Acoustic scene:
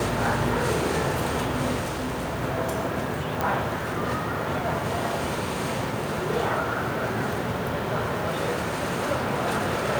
residential area